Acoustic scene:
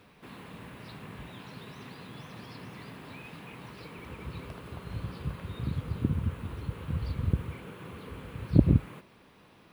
park